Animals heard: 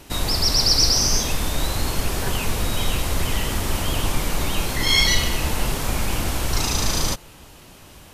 Black-throated Blue Warbler, Blue Jay, Eastern Wood pewee, Red Squirrel, Scarlet Tanager, White-throated Sparrow